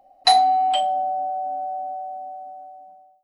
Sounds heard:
doorbell, door, domestic sounds and home sounds, alarm